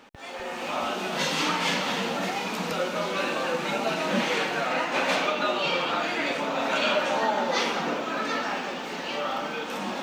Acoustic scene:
cafe